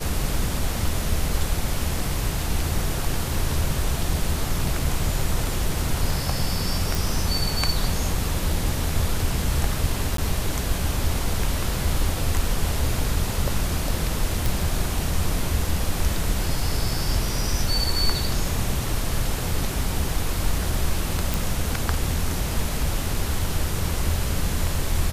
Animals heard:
Black-throated Green Warbler